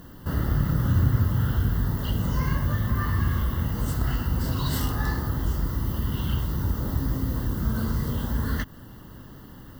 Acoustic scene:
residential area